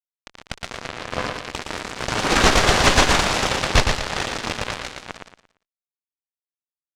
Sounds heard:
bird, wild animals, animal